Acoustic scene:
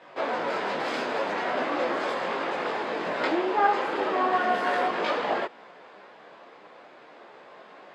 crowded indoor